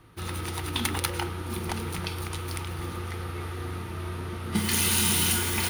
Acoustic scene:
restroom